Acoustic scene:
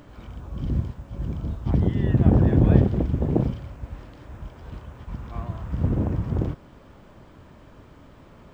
residential area